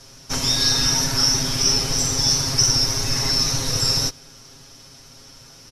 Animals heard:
Piratic Flycatcher, Thrush-like Wren, unidentified bird